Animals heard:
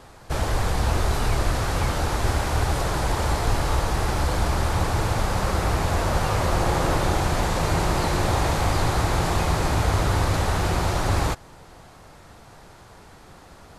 American Robin, unidentified bird